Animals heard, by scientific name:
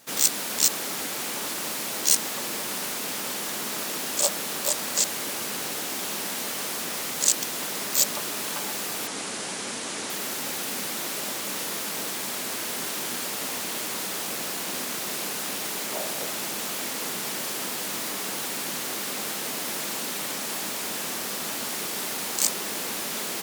Gomphocerippus rufus